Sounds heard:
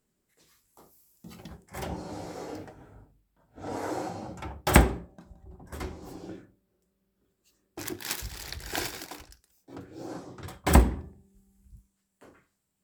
footsteps, wardrobe drawer open close